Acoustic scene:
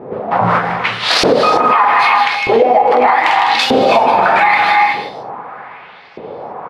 elevator